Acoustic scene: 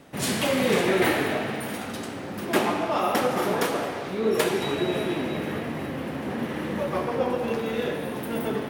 subway station